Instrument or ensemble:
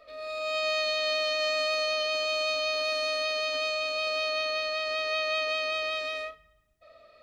violin